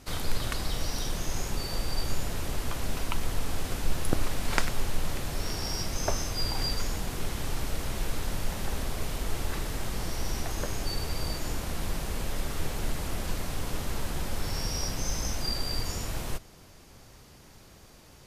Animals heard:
Black-throated Green Warbler, Ovenbird